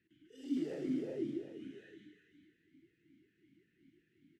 "OOOH" group of males sound
sound of men empathising with someone who has had accident
crowd, pain, sympathy